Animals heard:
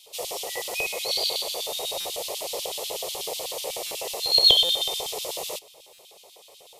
Eastern Wood pewee, Wood Thrush